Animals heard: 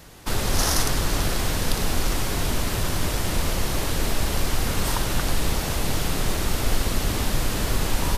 Yellow-bellied Sapsucker